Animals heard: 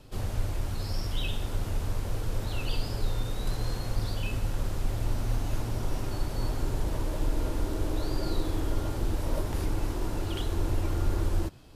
Black-throated Green Warbler, Eastern Wood pewee, Red-eyed Vireo